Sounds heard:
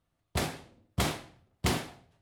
tools